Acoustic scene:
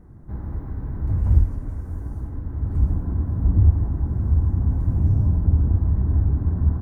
car